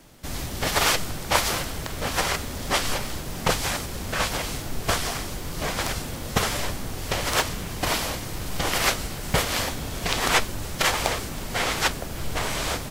Walking on carpet: squeaky sport shoes. Recorded with a ZOOM H2 in a basement of a house, normalized with Audacity.